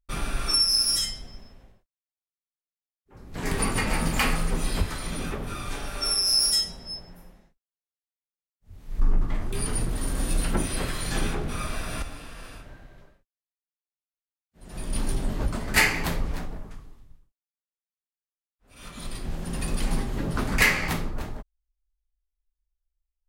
Elevator Doors 1
Despite how new the elevators are, they still squeak and creak whenever they open or close. No mechanical elevator doors are perfect. However, it does conveniently remind everyone that the elevator does open and close. So that's a good thing!
(Recorded using a Zoom H1 recorder, mixed in Cakewalk by Bandlab)
Clang, Close, Creak, Door, Elevator, Mechanical, Metal, Open, Squeak